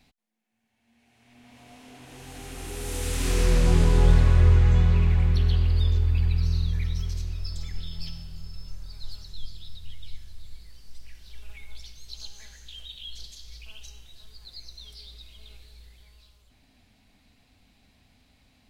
bil logo uden melodi
different car related sounds with som soft synth in the background
auto, car, drive, ignition, lindholm